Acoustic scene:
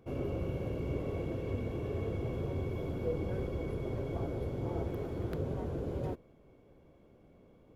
subway